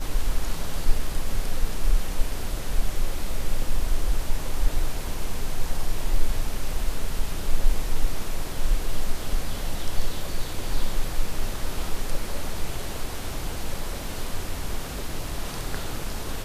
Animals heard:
Ovenbird